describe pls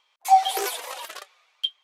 Small Robot P45 GreetHappily
robot small star wars r2d2 happy high battery exhausted sci-fi synth laser space alien fiction science
laser, battery, exhausted, alien, science, fiction, wars, robot, small, star, happy, space, synth, r2d2, high, sci-fi